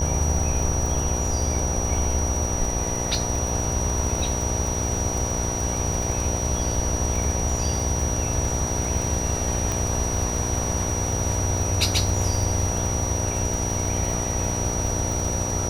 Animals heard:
American Robin, Red-winged Blackbird